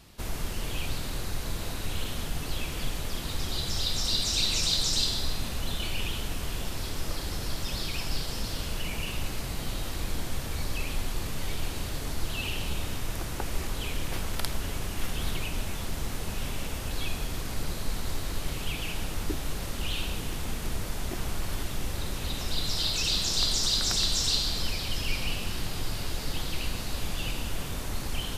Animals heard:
Ovenbird, Red-eyed Vireo